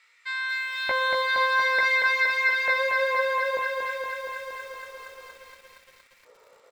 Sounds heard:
wind instrument and woodwind instrument, musical instrument, music